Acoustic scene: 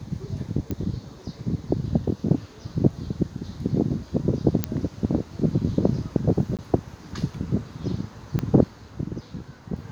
park